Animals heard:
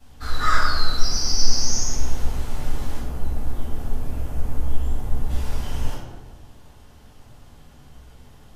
American Crow, Black-throated Blue Warbler, Black-throated Green Warbler, Scarlet Tanager